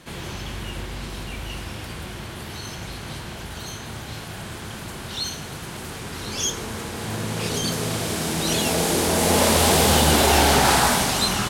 cars driving on wet suburban street with ambience.